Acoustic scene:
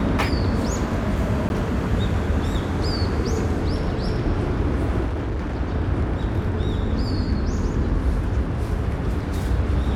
park